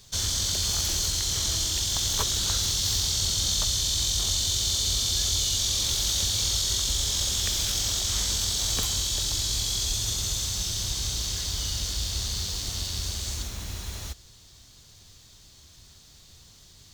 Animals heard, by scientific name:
Neotibicen lyricen